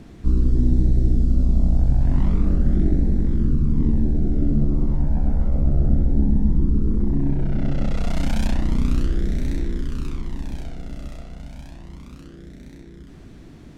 Im in hell, help me
A very spooky arrangement of pads
dark, hell, intense, pad, scary, serious